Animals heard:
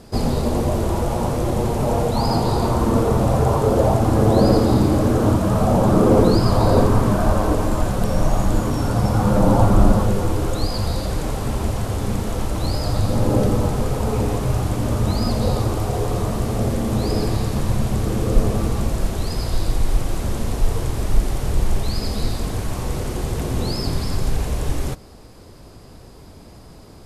Brown Creeper, Eastern Phoebe